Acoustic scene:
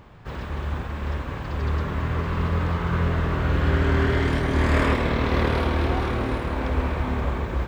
residential area